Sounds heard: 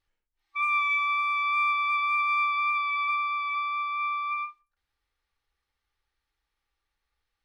wind instrument and woodwind instrument, musical instrument, music